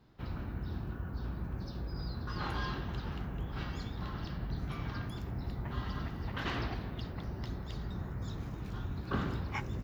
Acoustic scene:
park